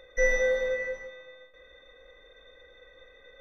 Alert short
Very short alert as percussion cartoon like sound with litle reverb